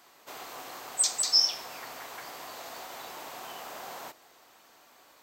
Field recording from a forest area at Røsnæs in Denmark. Recorded February 2008. Forest surrounding, birds and crows singing, a pigeon and a single woodpecker appears, wing flutters. Distant cars, a distant helicopter and general distant rumble.
Recorded with Zoom H2 build in microphones.